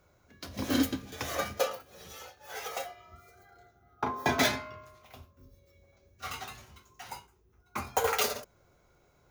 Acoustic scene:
kitchen